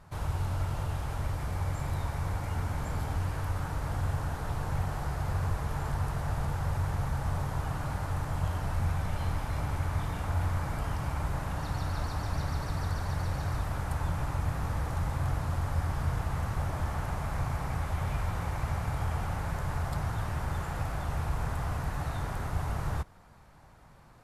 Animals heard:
Black-capped Chickadee, Swamp Sparrow